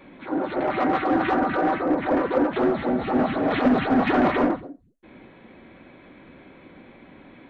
CharlotteRousseau 2013 2014 industrialheart
This is a recording of metal friction.The sound was modified by the effect "wahwah". I changed the speed.Then the sound was normalized.Sound is like a heart beating very fast or compression movement of a machine.
heart, compression, industrial